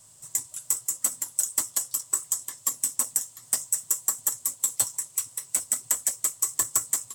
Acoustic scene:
kitchen